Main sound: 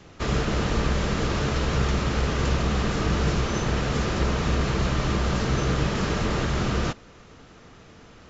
fan